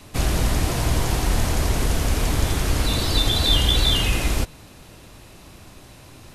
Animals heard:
Veery